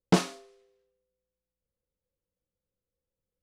Unlayered Snare hits. Tama Silverstar birch snare drum recorded with a single sm-57. Various Microphone angles and damping amounts.